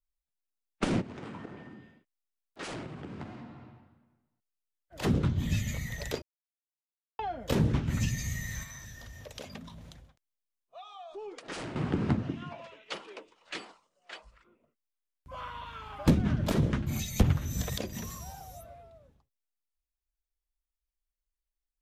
Artillery Shots
arm, arms, army, artillery, bang, black-powder, boof, boom, cannon, explosion, explosive, howitzer, ka-bang, kabang, ka-boom, kaboom, ka-pow, kapow, military, pow, shooting, strategic, tactical, weapon